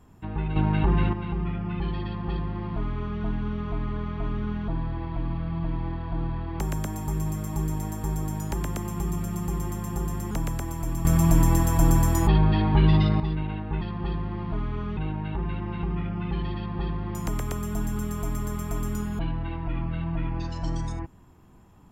SNAKE IN DA GRASS
This is part of the Electro Experimental. Calming I think.
- recorded and developed August 2016. I hope you enjoy.